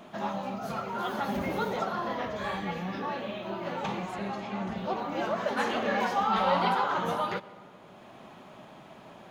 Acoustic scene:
crowded indoor